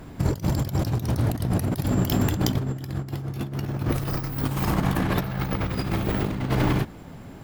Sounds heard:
motorcycle, motor vehicle (road), vehicle